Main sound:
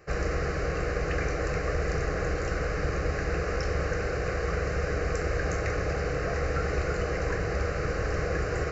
pump